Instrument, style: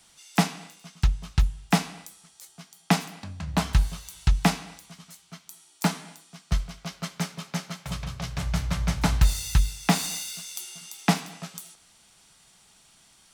drum kit, rock